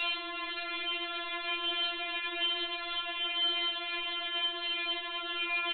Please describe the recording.
3.15.16 - Peaceful Melody
A short composition that can be used as a peaceful fairy tale melody.
clarinet, fairytale, garageband, harp, instrumental, melody, music, peaceful, strings